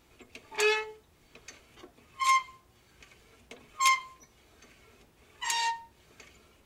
Squeaking a metal handle on a lawnmower. Mono recording from shotgun mic and solid state recorder.
squeaky, squeak, metal